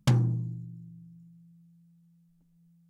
Drums Hit With Whisk
Whisk, Drums